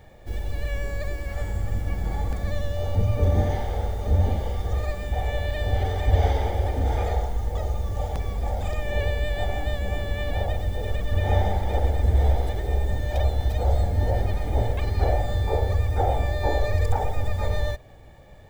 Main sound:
mosquito